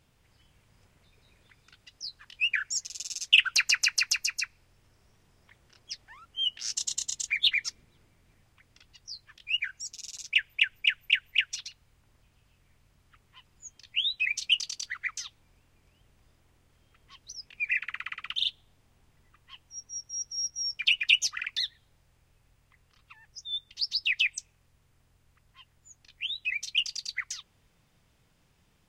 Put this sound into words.
Nightingale Denmark
Recording of thrush nightingales in Denmark.
field-recording, bird